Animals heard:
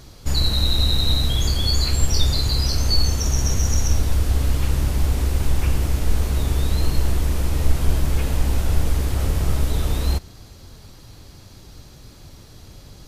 Eastern Wood pewee, Winter Wren